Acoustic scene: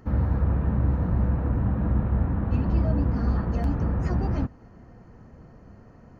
car